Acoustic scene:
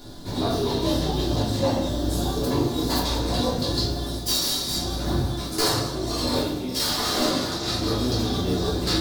cafe